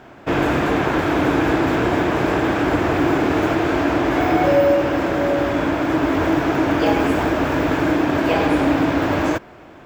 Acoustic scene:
subway station